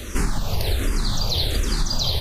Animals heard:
Ovenbird